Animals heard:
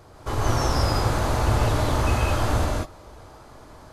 Gray Catbird, Red-winged Blackbird